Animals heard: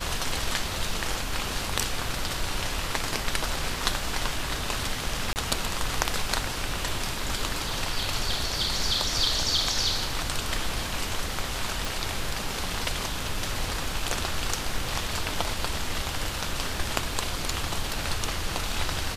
Black-throated Green Warbler, Ovenbird